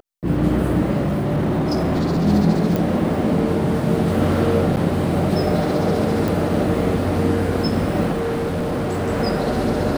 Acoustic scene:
residential area